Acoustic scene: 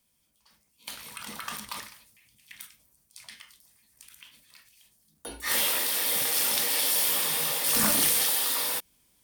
restroom